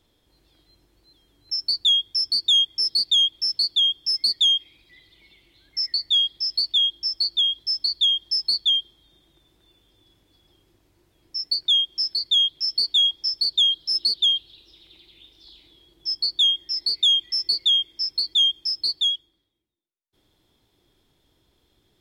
Talitiainen, laulu / A great tit singing a three-part verse of the 1960s, some other birds in the bg
Talitiaisen kolmitavuinen ti-ti-tyy 1960-luvulla. Taustalla vähän muita lintuja.
Paikka/Place: Suomi / Finland / Vesivehmaa
Aika/Date: 1963